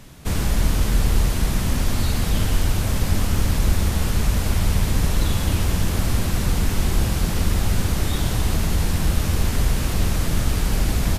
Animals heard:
Blue-headed Vireo